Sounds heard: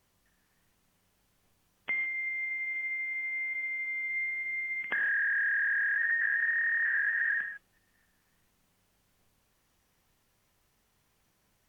telephone, alarm